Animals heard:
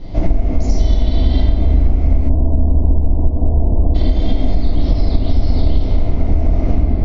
Black-and-white Warbler, Black-capped Chickadee, Common Yellowthroat